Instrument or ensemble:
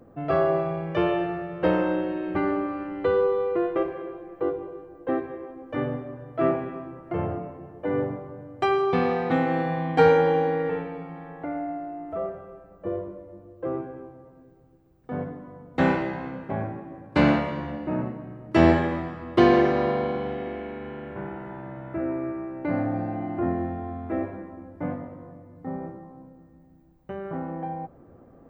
solo piano